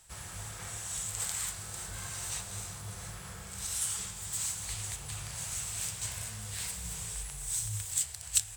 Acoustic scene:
elevator